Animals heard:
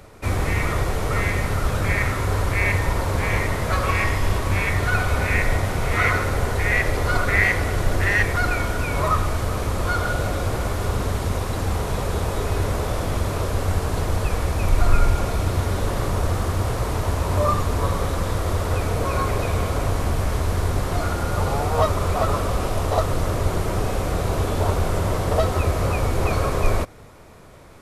American Crow, Canada Goose, Mallard, Tufted Titmouse